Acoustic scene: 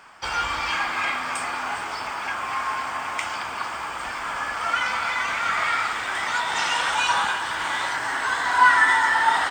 residential area